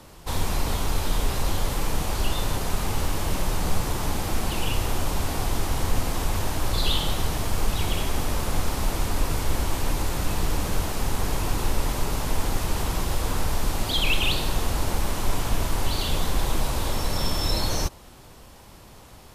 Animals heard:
Black-throated Green Warbler, Ovenbird, Red-eyed Vireo